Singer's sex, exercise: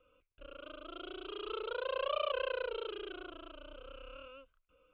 female, scales